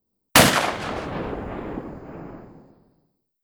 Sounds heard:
gunshot and gunfire, explosion